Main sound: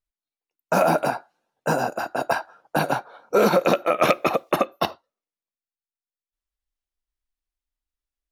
cough